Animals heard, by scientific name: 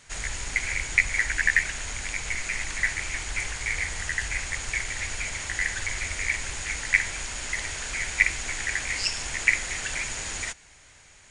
Dendropsophus minutus, Leptodactylus podicipinus, Pithecopus azureus